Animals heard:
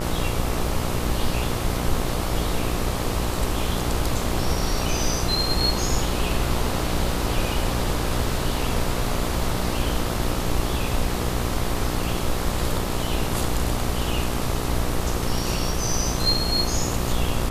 Black-throated Green Warbler, Red-eyed Vireo